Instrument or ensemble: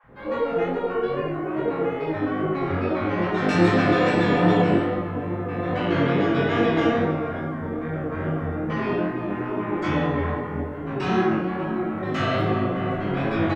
solo piano